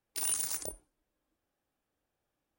0014 Bottom Studs
Recordings of the Alexander Wang luxury handbag called the Rocco. Bottom studs
Alexander-Wang, Handbag, Hardware, Leather